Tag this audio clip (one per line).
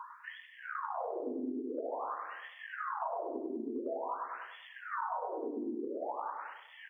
Amsterdam
binaural
binaurals
crowd
crowd-ambience
crowd-noise
Day
Dutch
feast
field-recording
holiday
king
kings-day
kingsday
Koningsdag
music
national-feast
noise
outdoors
queen
queensday
stereo
the-Netherlands
voices
Willem-Alexander